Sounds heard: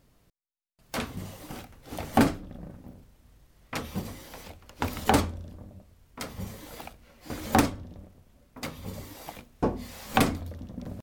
drawer open or close, domestic sounds and home sounds